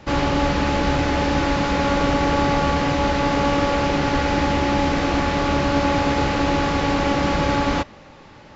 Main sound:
fan